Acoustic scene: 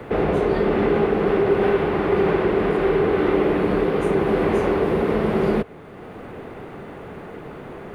subway